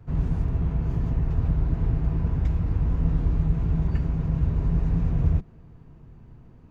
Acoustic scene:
car